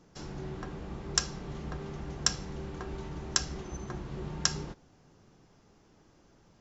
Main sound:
valve